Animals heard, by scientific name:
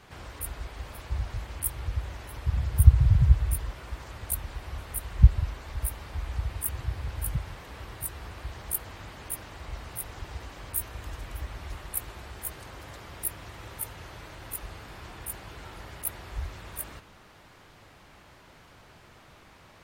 Pholidoptera griseoaptera